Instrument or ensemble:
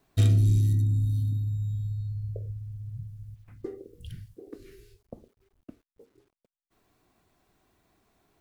kalimba